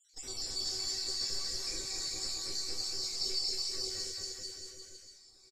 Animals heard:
Spot-winged Antshrike